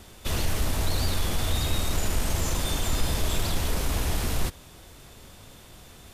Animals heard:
Blackburnian Warbler, Eastern Wood pewee, Red-eyed Vireo